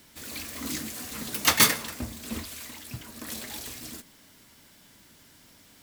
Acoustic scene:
kitchen